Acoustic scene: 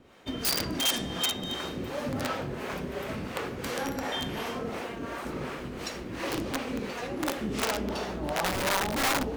subway station